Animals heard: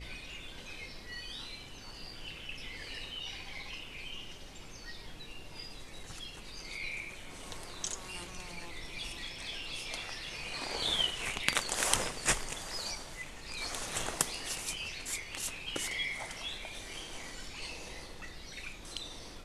Apapane, Hawaii Amakihi, Iiwi, Omao, Red-billed Leiothrix